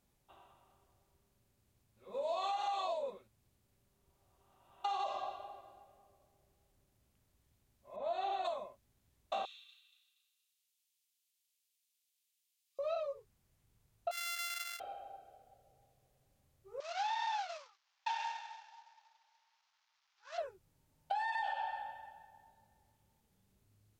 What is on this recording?
This sound are taken at Hahn, Germany in may 2013. All the sound were recorded with a zoom Q3. We have beat, scrap and throw everything we have find inside this big hangars.
ambience, ambient, atmo, atmosphere, field-recording, germany, hahn, hangar, noise, soundscape